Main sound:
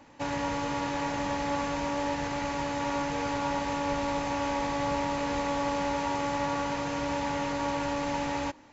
fan